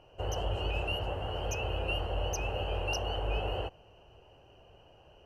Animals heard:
Swamp Sparrow